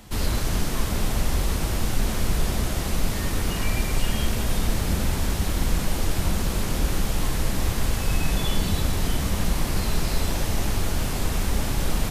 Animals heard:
Black-throated Blue Warbler, Hermit Thrush